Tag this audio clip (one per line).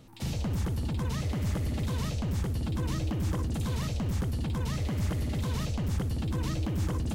loop
loud
industrial
hard
techno